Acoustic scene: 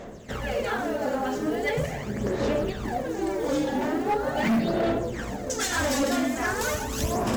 crowded indoor